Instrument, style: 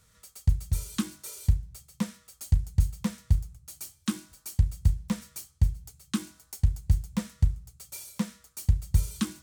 drum kit, funk